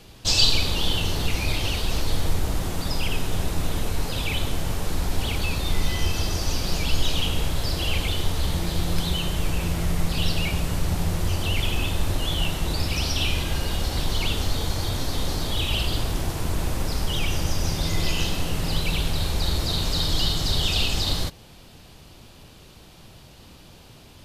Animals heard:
Chestnut-sided Warbler, Ovenbird, Red-eyed Vireo, Wood Thrush